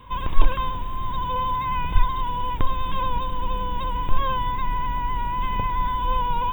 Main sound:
mosquito